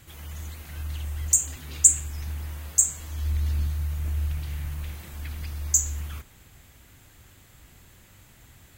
Very close Robin chirping. In background: a passing train, an airplain, other birds, distant bangs... Recorded near Embalse del Retortillo (Sevilla province, S Spain) using a mid-side setup (Sennheiser MKH60 + MKH30 inside Rycote), Shure FP24 preamp, PCM M10 recorder. Decoded to MS stereo with free Voxengo VST plugin
ambiance, birds, field-recording, mediterranen-forest, mid-side